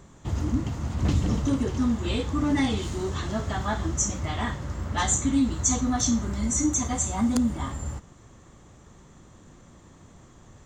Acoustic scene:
bus